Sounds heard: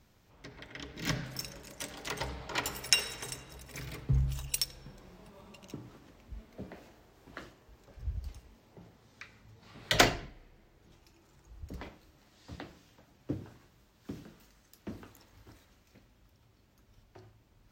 door open close, footsteps, keychain